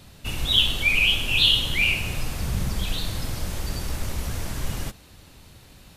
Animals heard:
Red-eyed Vireo, Scarlet Tanager, Winter Wren